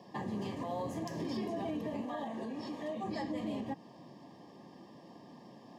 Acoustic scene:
bus